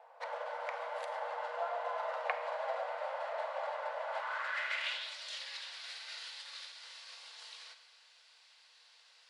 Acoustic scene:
kitchen